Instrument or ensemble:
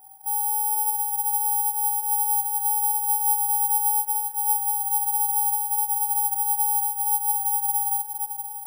ocarina